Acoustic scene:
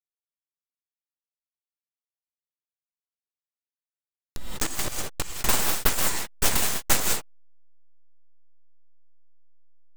kitchen